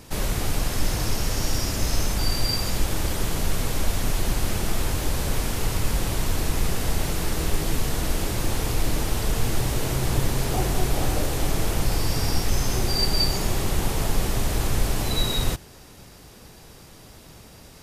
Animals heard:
Black-capped Chickadee, Black-throated Green Warbler, Northern Parula